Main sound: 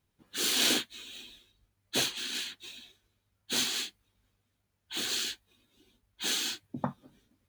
sniff